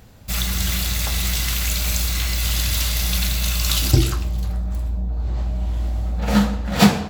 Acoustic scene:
restroom